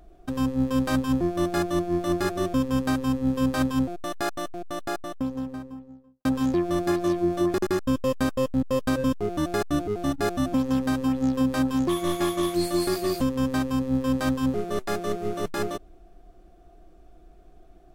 Stupid 8bit loop
180, 8-bit, 8bit, bossa, broken, glitch, hardtek, long-loop, loop, melodic, stupid